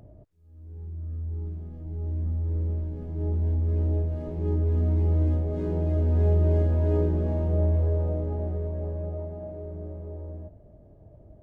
a synth pad chord